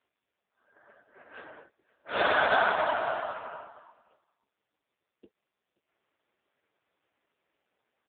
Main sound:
sigh